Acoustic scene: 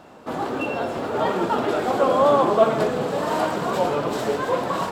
crowded indoor